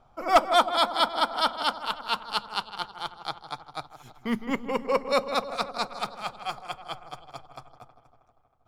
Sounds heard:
laughter, human voice